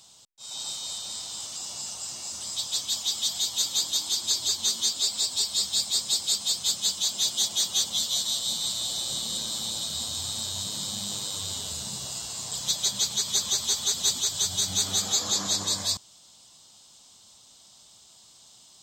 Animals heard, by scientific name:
Lyristes gemellus